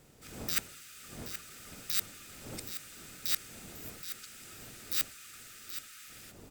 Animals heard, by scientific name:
Poecilimon zimmeri